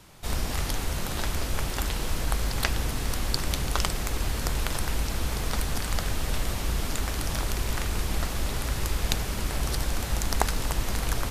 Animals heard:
Black-throated Green Warbler